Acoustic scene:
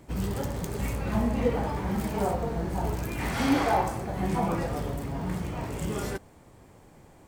restaurant